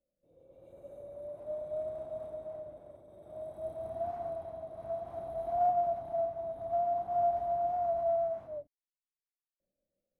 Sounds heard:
wind